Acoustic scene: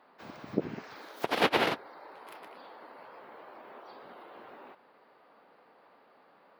residential area